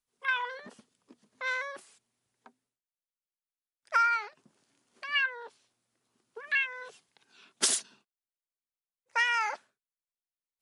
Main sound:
cat meow